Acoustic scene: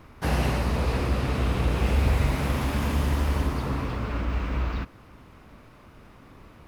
street